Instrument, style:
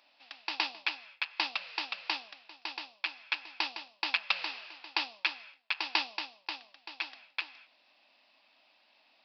drum kit, afrocuban